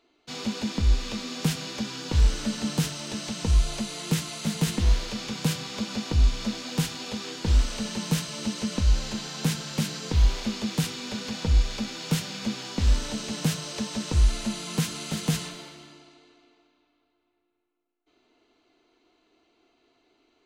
Steamy Beat
steamy, lofi, beat, percs, groovy, percussion-loop, garbage, beats, drum-loop, quantized, rubbish, lo-fi